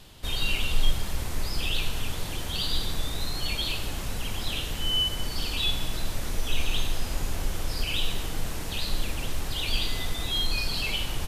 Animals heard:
Black-throated Green Warbler, Eastern Wood pewee, Hermit Thrush, Red-eyed Vireo